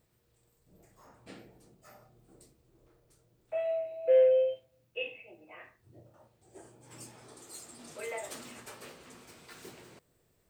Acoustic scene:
elevator